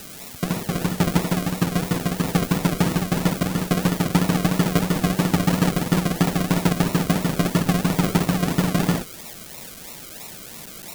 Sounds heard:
snare drum, drum, percussion, musical instrument, music